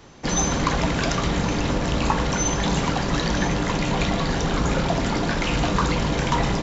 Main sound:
pump